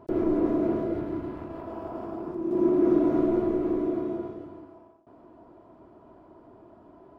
sound-design that results in a dark swelling drone that could be used
to create an octave of various samples; made with Adobe Audition